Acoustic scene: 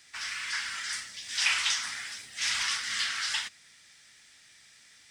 restroom